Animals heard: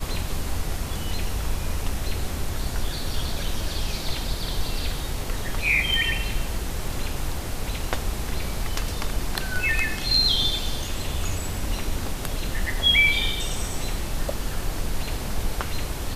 American Robin, Mourning Warbler, Ovenbird, Veery, Wood Thrush